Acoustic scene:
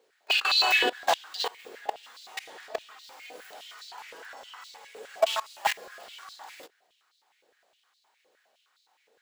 restaurant